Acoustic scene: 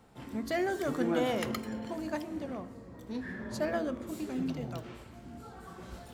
restaurant